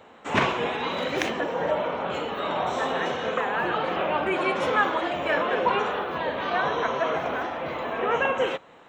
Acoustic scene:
cafe